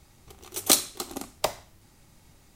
sugar close
Closing the top of a latched container
sugar, kitchen, latch, close